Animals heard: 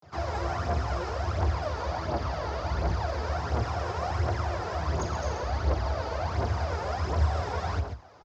Black-capped Chickadee